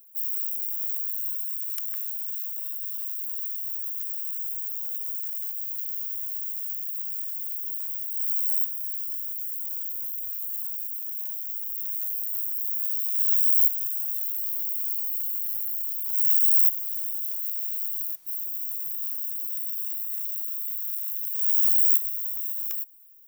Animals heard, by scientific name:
Roeseliana roeselii